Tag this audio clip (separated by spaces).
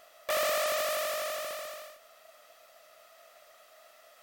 retro weapon arcade shooting video-game 8bit laser shot videogame spaceship shoot cartoon nintendo game games beam gun